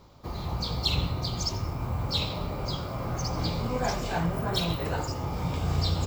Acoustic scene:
residential area